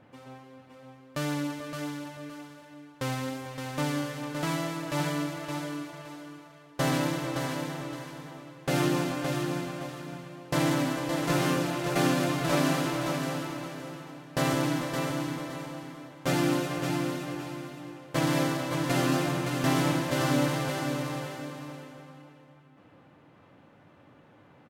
Synth Jingle I created in Soundtrap.